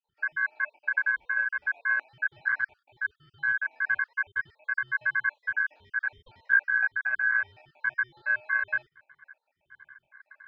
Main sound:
mosquito